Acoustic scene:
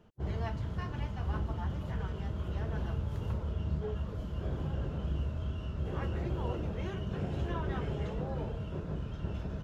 subway